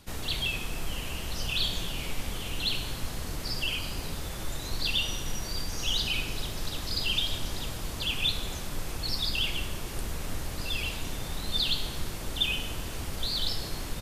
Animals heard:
Black-capped Chickadee, Black-throated Green Warbler, Eastern Wood pewee, Ovenbird, Red-eyed Vireo, Scarlet Tanager